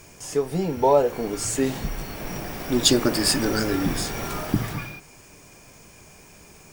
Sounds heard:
male speech and man speaking, speech, human voice